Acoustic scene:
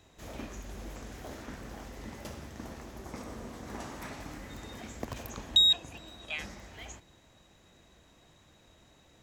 subway station